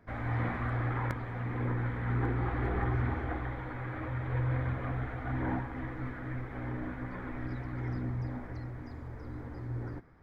Recording of a spitfire flying by-some bird noises unfortunately but i hope it might be some use